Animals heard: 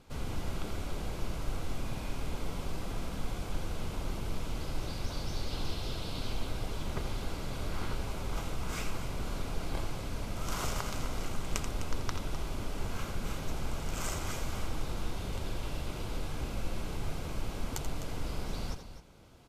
Northern Waterthrush